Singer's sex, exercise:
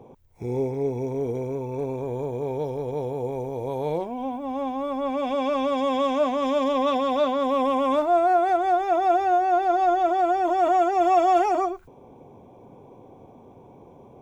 male, long tones